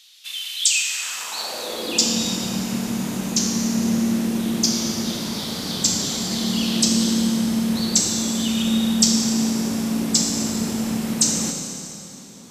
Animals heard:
Black-and-white Warbler, Eastern Chipmunk, Eastern Wood pewee, Ovenbird, Red-eyed Vireo